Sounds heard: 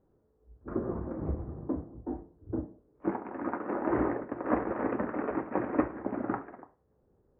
wardrobe drawer open close